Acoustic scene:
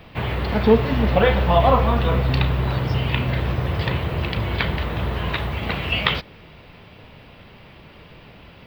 residential area